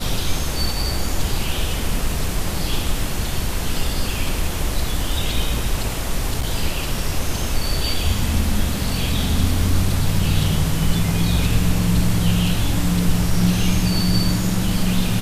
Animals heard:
Black-throated Green Warbler, Ovenbird, Red-eyed Vireo